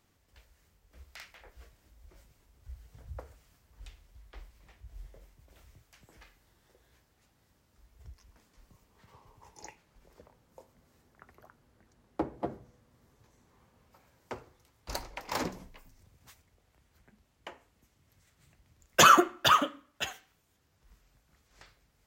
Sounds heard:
cutlery dishes, footsteps, window open close